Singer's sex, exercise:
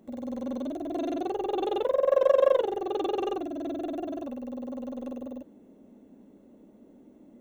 female, arpeggios